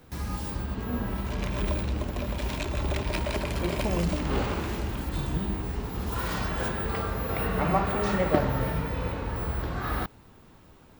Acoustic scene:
cafe